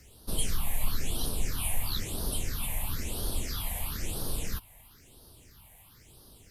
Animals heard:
Eurasian Skylark, Hawaii Amakihi